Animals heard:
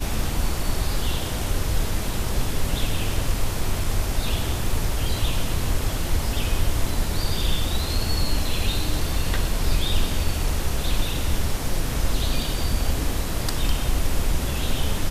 Black-throated Green Warbler, Eastern Wood pewee, Red-eyed Vireo, Winter Wren